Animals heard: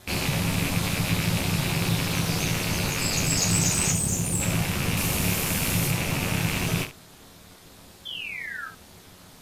Blackburnian Warbler, Ovenbird, Pine Warbler, Red-breasted Nuthatch